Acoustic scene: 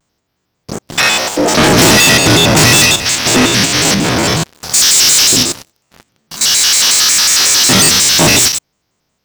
kitchen